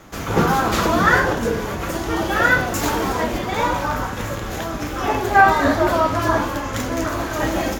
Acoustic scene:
crowded indoor